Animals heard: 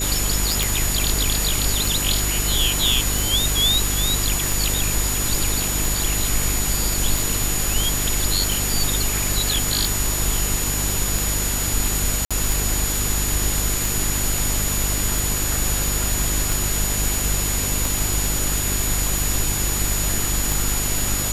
Eurasian Skylark